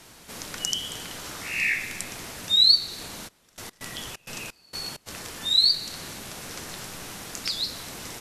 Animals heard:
Apapane, Hawaii Akepa, Iiwi, Omao